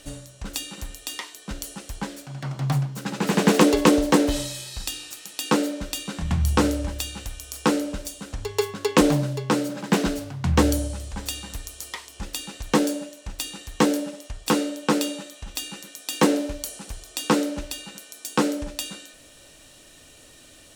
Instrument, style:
drum kit, latin